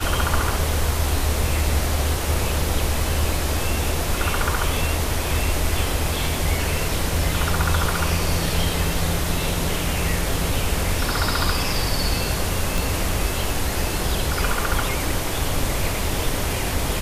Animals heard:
Common Raven, Orange-crowned Warbler, Red-breasted Nuthatch